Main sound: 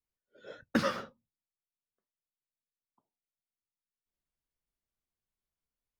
cough